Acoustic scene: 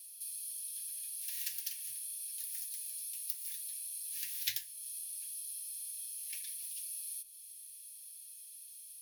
kitchen